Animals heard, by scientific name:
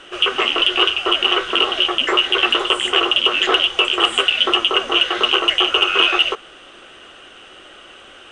Boana faber, Dendropsophus nahdereri, Leptodactylus latrans, Physalaemus cuvieri, Scinax perereca, Sphaenorhynchus surdus